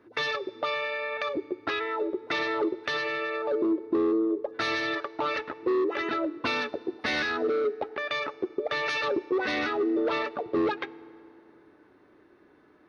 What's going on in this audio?
Wah Wah 4
Easy song, with using guitar effect Wah wah